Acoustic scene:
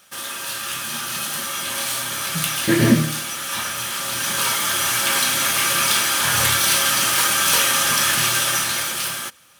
restroom